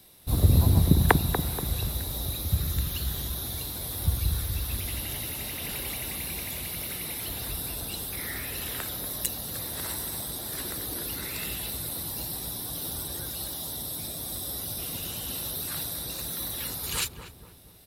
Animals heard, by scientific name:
Psaltoda plaga